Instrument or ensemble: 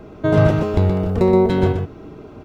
acoustic guitar